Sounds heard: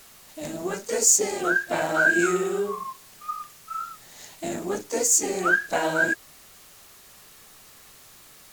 human voice